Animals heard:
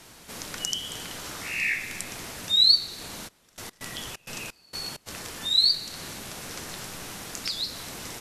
Apapane, Hawaii Akepa, Iiwi, Omao